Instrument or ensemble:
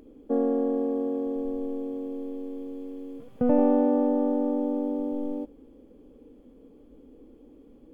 electric guitar